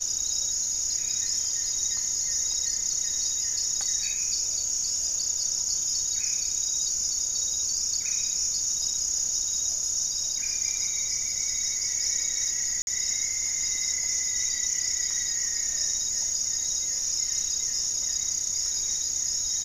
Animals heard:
Black-faced Antthrush, Cobalt-winged Parakeet, Goeldi's Antbird, Gray-fronted Dove, Plumbeous Pigeon, Rufous-fronted Antthrush